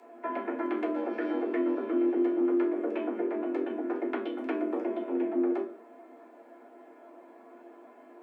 Exploration of deep sounds
exploration of deep frequencies